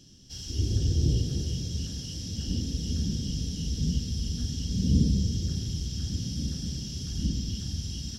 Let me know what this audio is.
140916 Jungle Amb evening Chiangmai Thailand. Thunder. Cicades. Birds(AB OlsonWing. SD664+CS3e)
ambiance, cicadas, field-recording, nature, thailand, thunder